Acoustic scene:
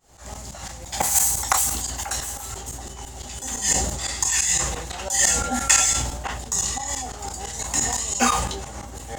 restaurant